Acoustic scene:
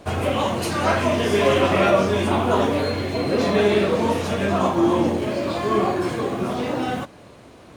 crowded indoor